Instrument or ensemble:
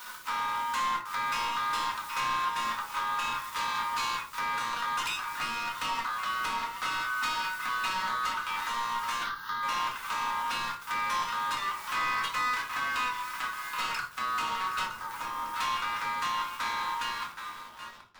acoustic guitar